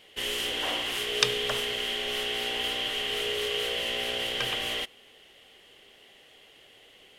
Sounds of a woodshop in Mexico, there is a saw in the background, some sanding and wood sounds